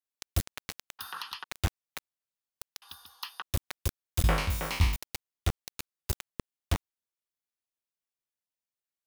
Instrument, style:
drum kit, afrobeat